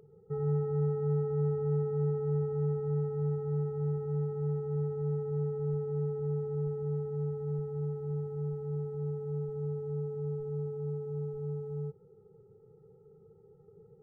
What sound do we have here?
Himalayan Singing Bowl #30
Sound sample of antique singing bowl from Nepal in my collection, played and recorded by myself. Processing done in Audacity; mic is Zoom H4N.
Lots of short taps in this sample and no droning.
ring, meditation, singing-bowl, ding, strike, tibetan-bowl, harmonic, clang, drone, gong, tibetan, percussion, metal, chime, hit, ting, metallic, brass, bronze, bowl, bell